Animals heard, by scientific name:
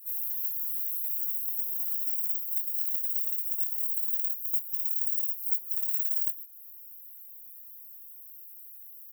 Barbitistes fischeri